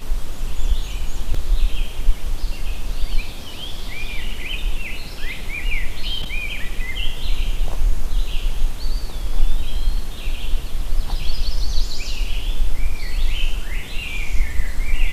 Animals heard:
Black-and-white Warbler, Chestnut-sided Warbler, Eastern Wood pewee, Red-eyed Vireo, Rose-breasted Grosbeak